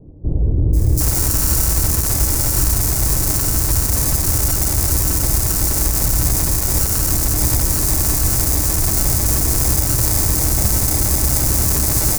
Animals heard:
Northern Cardinal, unidentified bird